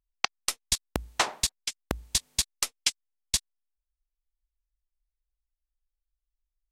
static-like percussive drum sounds
drum, fx, hat, percussion, pick, sharp, static